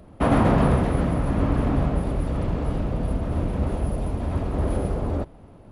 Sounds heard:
subway and metro and underground, train, rail transport, vehicle